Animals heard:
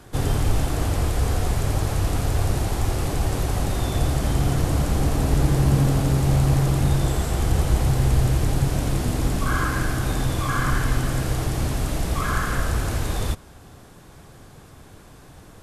Black-capped Chickadee, Red-bellied Woodpecker